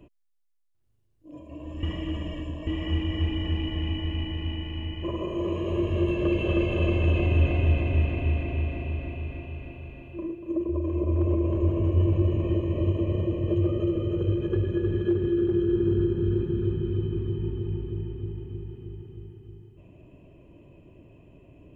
stone singing sample3
stone-sample (see the stone_on_stone sample pack) played through a FOF-synthesis patch in Max/MSp, using IRCAM vowel-resonator parameters, thus making the stone 'sing'
singing, stone, fx, processed